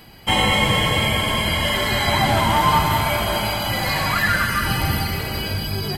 my apologies forehand to those of you whom recognize their sounds.
I will try an backtrace my steps and find the individual sounds i used to create this.
it is a mish mash of several sounds to try and create an eerie atmosphere of withces dancing around the bonfires at beltane.